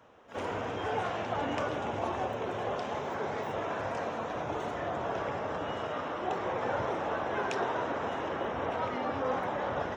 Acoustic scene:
crowded indoor